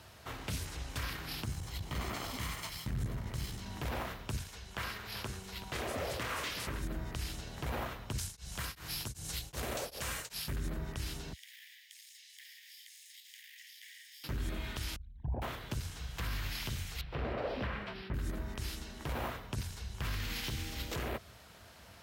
Dirty grinding beat loop
I've been working on a plugin for Unity to allow users to create short loops from arrangements of other loops. Seems to be working pretty well, pretty much like a low-tech version of Acid. Anyways, this was a little arrangement I made as a test, and I kinda like it so I thought I'd post it here for feedback and such.
126bpm, background, break, game, grind, industrial, loop, music, test